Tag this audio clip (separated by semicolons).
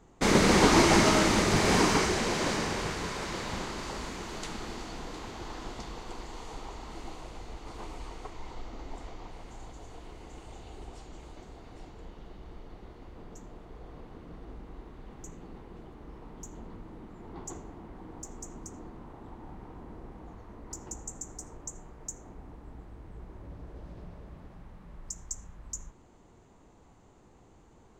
england; platform; plane; train; station; bitterne; railway